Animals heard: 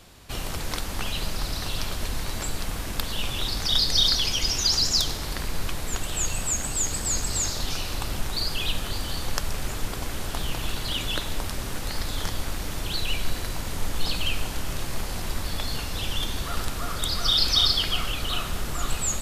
American Crow, Black-and-white Warbler, Chestnut-sided Warbler, Hermit Thrush, Mourning Warbler, Red-eyed Vireo, Yellow-rumped Warbler